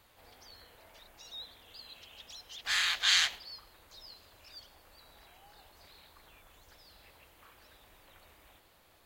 Närhi raakkuu, kevät / A jay croaking in the forest, other birds in the bg
Närhi ääntelee, metsä. Taustalla muita lintuja.
Paikka/Place: Suomi / Finland / Raasepori, Snappertuna
Aika/Date: 17.04.1999
Bird, Field-Recording, Finland, Finnish-Broadcasting-Company, Forest, Linnut, Lintu, Luonto, Nature, Soundfx, Spring, Tehosteet, Yle